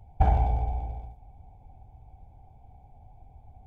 STAB 045 mastered 16 bit
An electronic industrial sound, resembling sonar sound, but with more
low frequency content. Created with Metaphysical Function from Native
Instruments. Further edited using Cubase SX and mastered using Wavelab.